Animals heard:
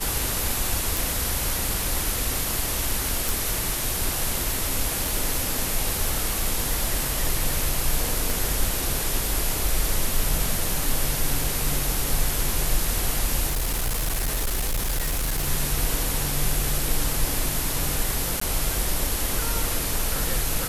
Erckel's Francolin